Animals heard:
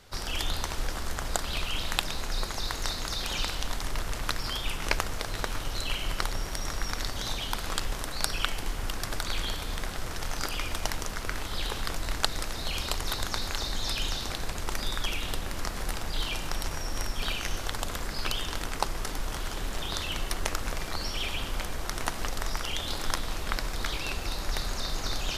Black-throated Green Warbler, Ovenbird, Red-eyed Vireo